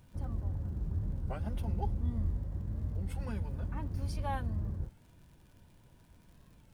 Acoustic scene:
car